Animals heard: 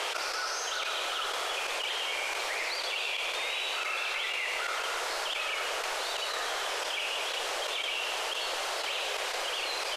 Black-capped Chickadee, Black-throated Blue Warbler, Eastern Wood pewee, Red-eyed Vireo, Rose-breasted Grosbeak